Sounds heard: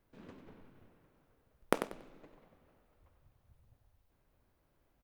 fireworks, explosion